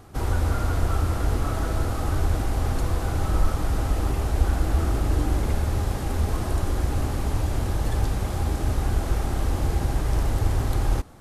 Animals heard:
Canada Goose